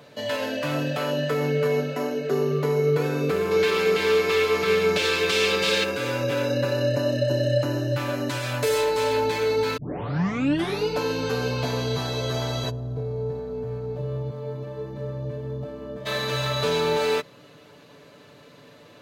Drum and Bass Music
Short drum and bass track
synth, bass, drums, paced, fast, music, reverb, dnb